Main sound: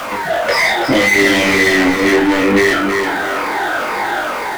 cough